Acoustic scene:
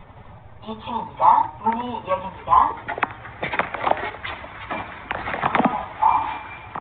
elevator